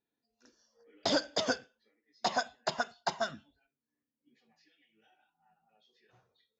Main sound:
cough